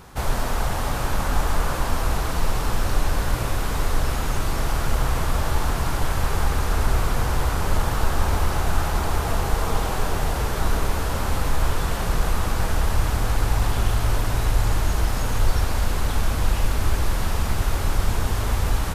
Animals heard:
Brown Creeper